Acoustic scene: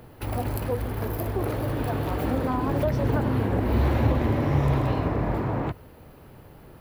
street